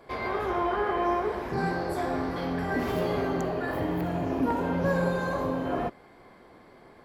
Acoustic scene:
crowded indoor